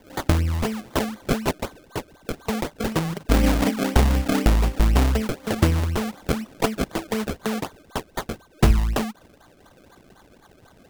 Smooth intro
heres a little theme tune i made, it could be like a quick intro for a short web series or anything like that.
theme, music, tune, short